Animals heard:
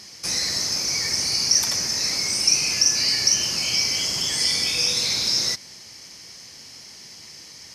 Dusky-throated Antshrike, Hauxwell's Thrush, Spot-winged Antshrike